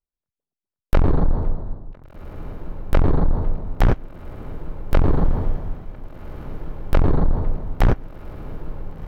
A four bar electronic loop at 120 bpm created with the Massive ensemble within Reaktor 5 from Native Instruments. A loop with an industrial electro feel. Normalised and mastered using several plugins within Cubase SX.